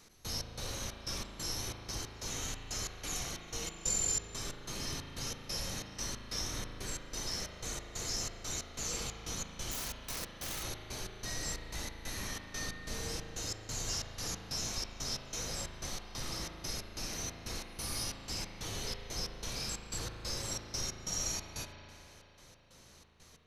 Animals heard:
Amazonian Motmot, Black-faced Antthrush, Elegant Woodcreeper, Undulated Tinamou, unidentified bird